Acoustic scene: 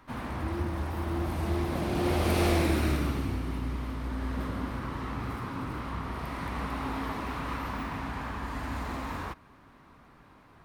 street